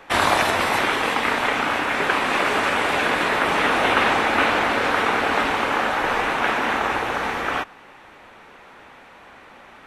za bramka auta noc 280609
taxicabs passing by; the street (Za Bramka) has a cobbled surface. night 28.06.09/Poznan/Poland